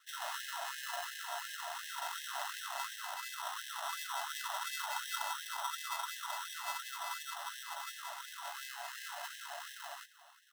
8 ca pads
suspense intense drama
atmo, horror, soundscape, white-noise, general-noise, ambiance, fi, sci-fi, atmospheric, sci, city, score, background-sound, atmos, ambient, music, ambience, atmosphere, amb